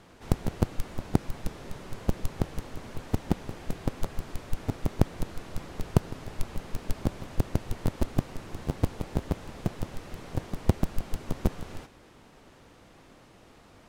1990 33 rpm record crackle (medium wear)
A record crackle I built in Audacity. The year and rpm are in the file name.
warp, hiss, rpm, crackle, vinyl, wear, record